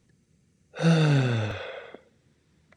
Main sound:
sigh